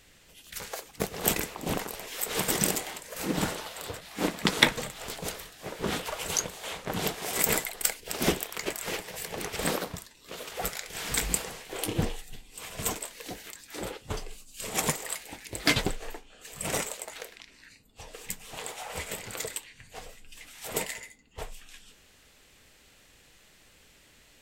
me pulling things out of a large backpack repeatedly to simulate removing some sort of item from a cloth container. recorded at my desk.